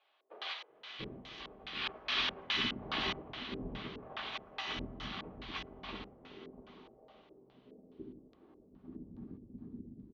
Electromagnetic Waves on a Macbook Pro
This is the sound of electromagnetic waves from a Macbook Pro.
Design, Electromagnetic, Glitchy, Noise, scientific, SciFi, Sound, Static, Waves